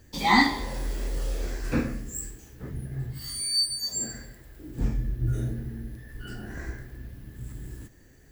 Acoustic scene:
elevator